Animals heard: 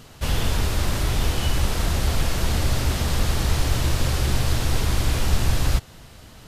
Red-eyed Vireo